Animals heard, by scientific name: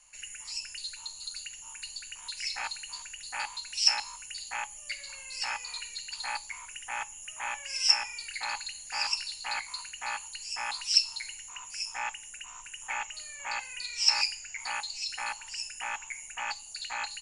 Dendropsophus minutus, Dendropsophus nanus, Leptodactylus podicipinus, Physalaemus albonotatus, Pithecopus azureus, Scinax fuscovarius